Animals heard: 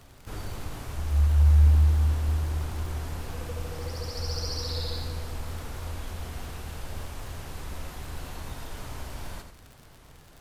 Pileated Woodpecker, Pine Warbler, Winter Wren